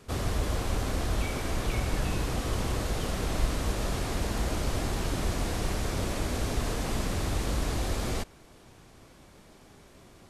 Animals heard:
Baltimore Oriole